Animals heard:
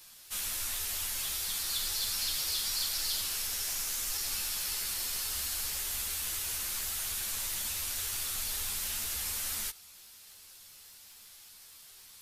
Ovenbird, Pine Warbler